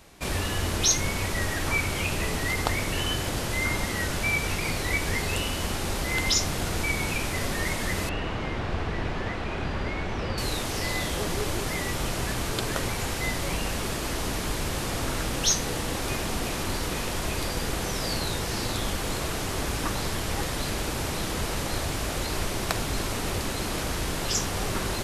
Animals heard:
Yellow-backed Oriole, unidentified bird